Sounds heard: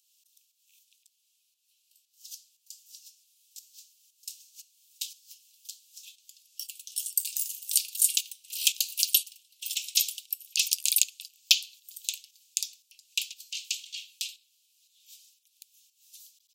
door open close, footsteps, keychain